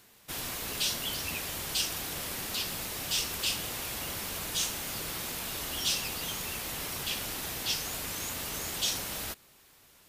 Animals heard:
Mocking Cliff-Chat